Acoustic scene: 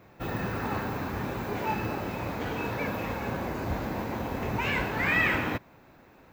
park